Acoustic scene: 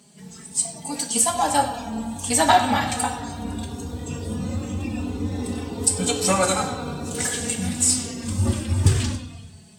car